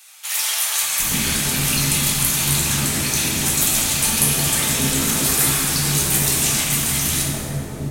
water run from tap faucet into large metal sink roomy
faucet, from, into, large, metal, run, sink, tap, water